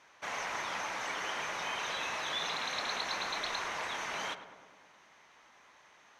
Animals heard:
African Bare-eyed Thrush